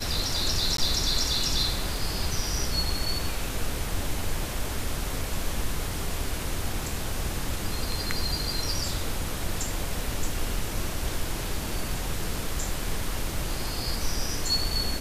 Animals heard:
Black-throated Green Warbler, Ovenbird, Yellow-rumped Warbler